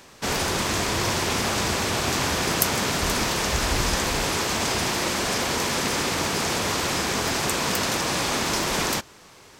Rain Storm - (Evosmos - Salonika) 01:51 21.09.11
Heavy Rain Storm in Evosmo-Thessaloniki (part 2). I used the ZOOM Handy Recorder H2 (open window of my apartment). Making use the Adobe Audition 3 to edit the file. Enjoy.
Ambient, Environment, Natural, Rain, Relax, Storm, Water